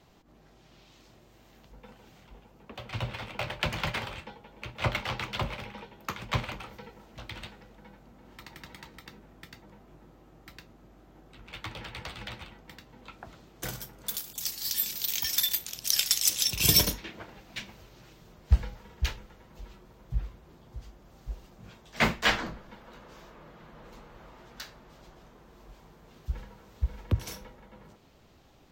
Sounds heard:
footsteps, keyboard typing, keychain, window open close